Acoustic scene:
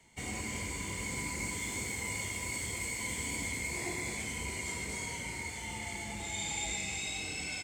subway station